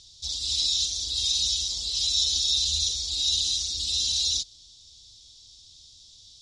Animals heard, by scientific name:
Psaltoda plaga